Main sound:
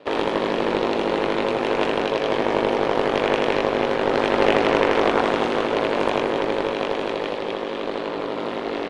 lawn mower